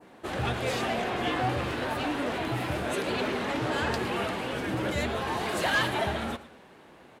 Besatón por la educación chilena, Plaza de Armas, Santiago de Chile, 6 de Julio 2011.
Buscando a Cupido entre la multitud.